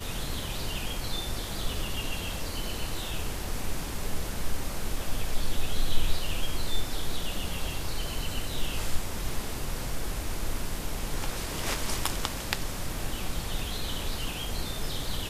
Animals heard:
Purple Finch